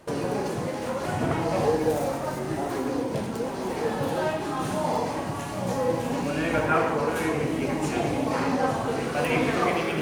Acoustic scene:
crowded indoor